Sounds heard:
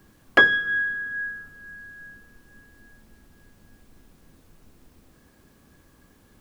piano, keyboard (musical), musical instrument, music